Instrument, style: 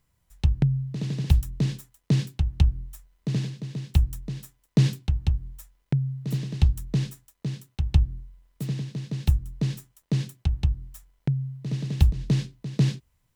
drum kit, rock